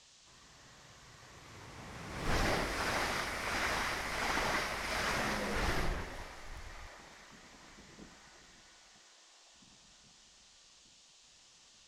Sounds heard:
train, rail transport, vehicle